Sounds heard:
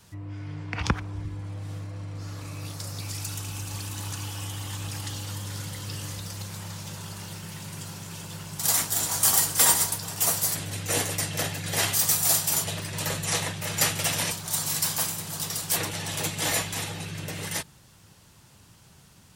cutlery dishes, microwave, running water